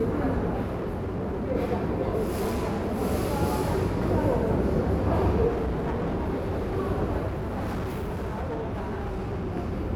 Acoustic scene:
crowded indoor